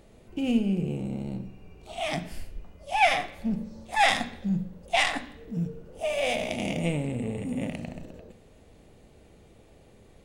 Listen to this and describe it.
AmCS JH TI24 m iiii 'je 'je
Sound collected at Amsterdam Central Station as part of the Genetic Choir's Loop-Copy-Mutate project
Amsterdam, Central-Station, Time